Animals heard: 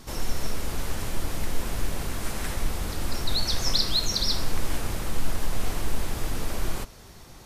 Canada Warbler, Winter Wren